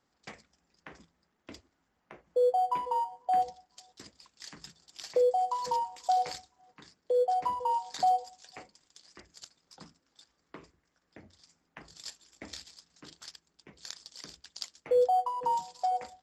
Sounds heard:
footsteps, keychain, phone ringing